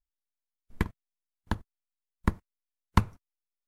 This is the sound a pumpkin makes when you whack it good. Why not record everything?